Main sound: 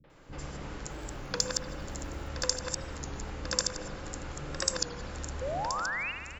valve